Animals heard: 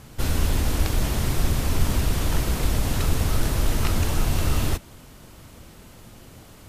Ovenbird